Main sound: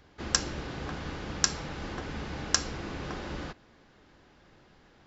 valve